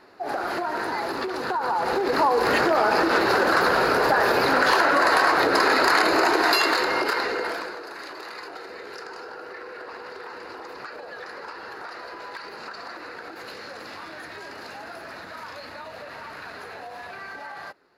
Walking through Chinatown. Mono.I know it looks like it's a mess of clips, but it isn't.
city, chinatown, field-recording